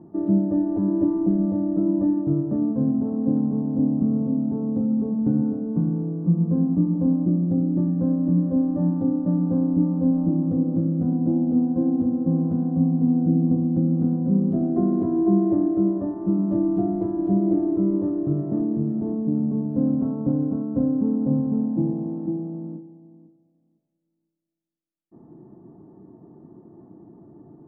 Some evening piano loop I've recorded recently.